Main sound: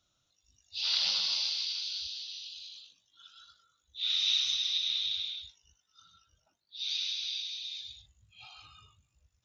sniff